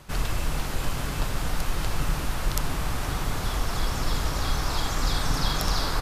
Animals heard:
Ovenbird, Red-breasted Nuthatch